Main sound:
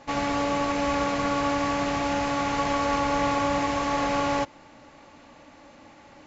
fan